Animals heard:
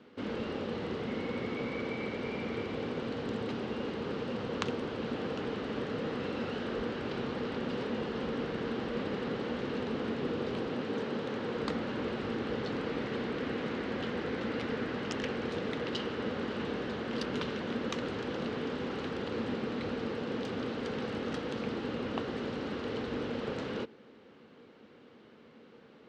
Pileated Woodpecker